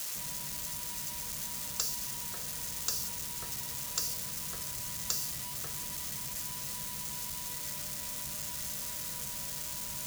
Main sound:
valve